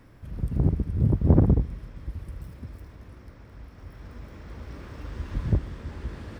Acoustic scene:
street